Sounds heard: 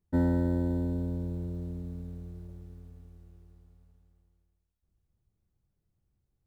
acoustic guitar, guitar, plucked string instrument, musical instrument, music